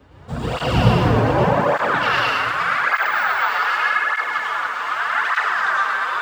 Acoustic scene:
crowded indoor